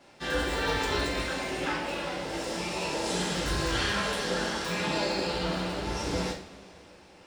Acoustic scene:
subway station